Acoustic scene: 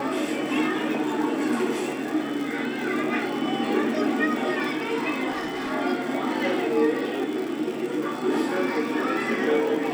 park